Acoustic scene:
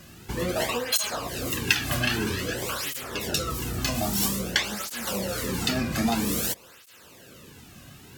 restaurant